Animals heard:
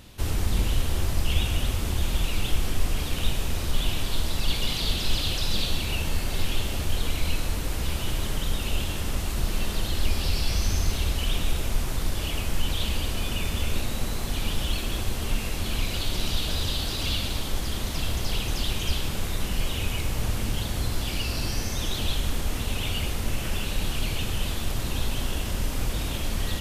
Black-throated Blue Warbler, Eastern Wood pewee, Ovenbird, Red-eyed Vireo